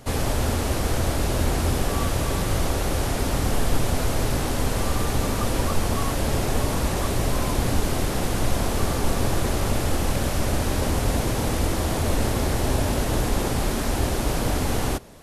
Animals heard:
Canada Goose